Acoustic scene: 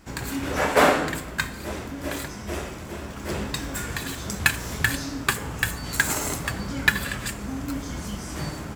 restaurant